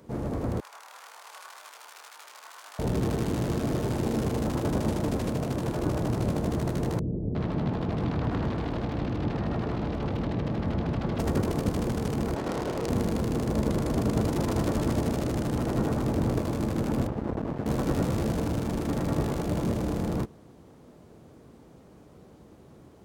Fragment of a score compiled using time stretched household sounds, overlaid and effected to achieve sympathetic, overtones and undertones.
Audacity and a Macbook Pro.
drone, soundscape, score, rattle, effect, ambient, bass, ambiance, deep, pad, suspence, atmosphere, stutter, backdrop, dark, medium, pulse, sci-fi